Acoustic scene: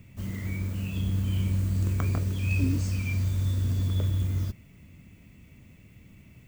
park